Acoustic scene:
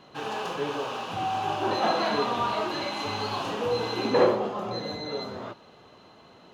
cafe